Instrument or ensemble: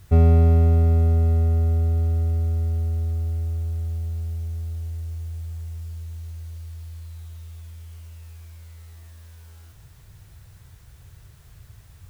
fm piano